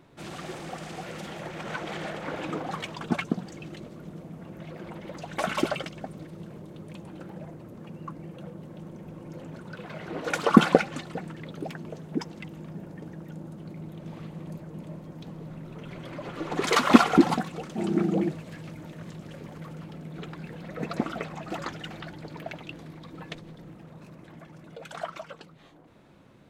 05.05.2016: 20.00 p.m. Sound recorded in Dubrovnik (Croatia) on the Lapad beach. Sound of the Adriatic waves between rocks. Sound background: motor boat engine. No processing (recorder: marantz pmd620 mkii + shure vp88).